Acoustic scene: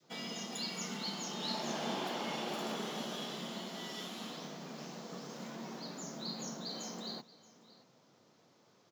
residential area